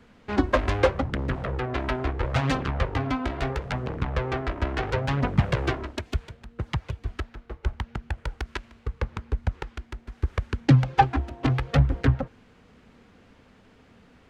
Electric Road 2 - Synth Drone Electric Cinematic Music
Abstract, Ambient, Atmosphere, Drone, Electronic, Film, Movie, Music, Pad, Retro, Synth